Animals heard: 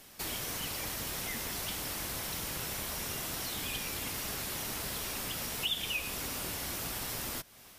Common Bulbul